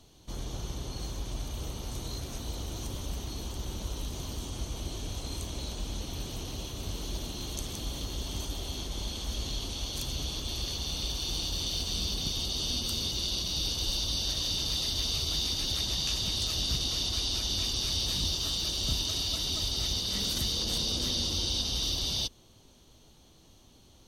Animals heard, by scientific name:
Diceroprocta grossa